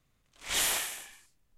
An artificial sound of air brakes on a bus, created by using my mouth and rustling some thin plastic bags, slowing and pitching some of them down and combining them.
An example of how you might credit is by putting this in the description/credits:
The sound was recorded using a "H1 Zoom V2 recorder" on 5th May 2016, also using Audacity.